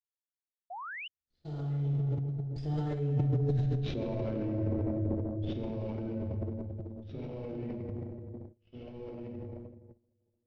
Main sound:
sigh